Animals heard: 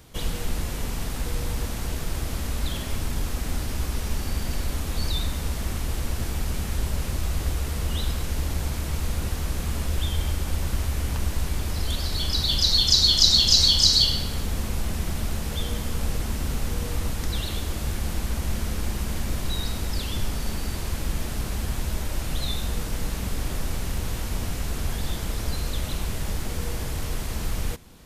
Black-throated Green Warbler, Blue-headed Vireo, Ovenbird